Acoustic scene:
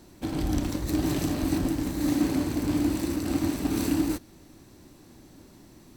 residential area